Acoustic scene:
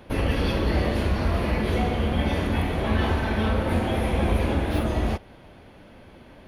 crowded indoor